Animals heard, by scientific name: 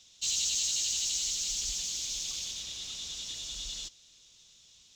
Neotibicen tibicen